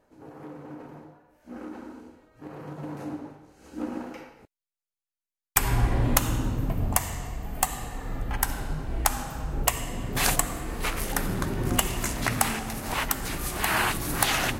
Sonic Postcard AMSP Jiabo Andrés
SonicPostcard, CityRings, AusiasMarch, Barcelona, Spain